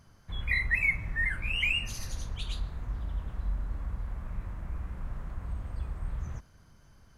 Blackbird botanical gardens Aarhus
This blackbird was singing in the Botanical Gardens in Aarhus / Denmark, which are right next to the city centre and contain plants and trees from all over the world. There are some city noises, but its song is magic. Shure WL183 microphones, FEL preamp into R-09HR recorder.
field-recording, aarhus, birdsong, city, blackbird, spring, denmark